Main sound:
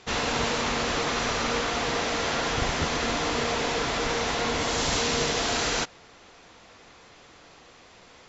fan